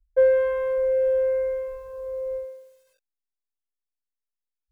Ninth Pentacle of Aural Symmetry